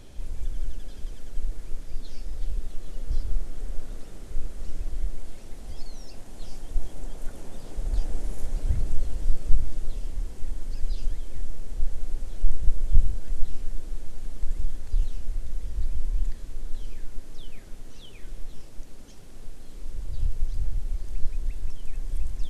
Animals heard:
Hawaii Amakihi, Northern Cardinal, Warbling White-eye